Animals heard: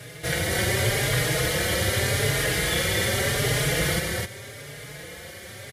Red-eyed Vireo